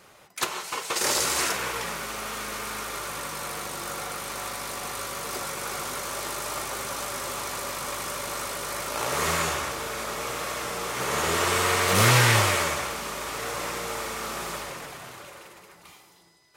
2012 Honda civic engine start and rev